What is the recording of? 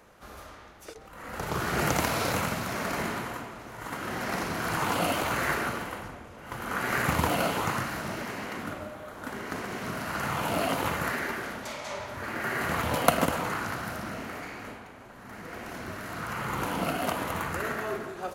Skateboard Roll Stereo
Elementary, live, loading, midi, recording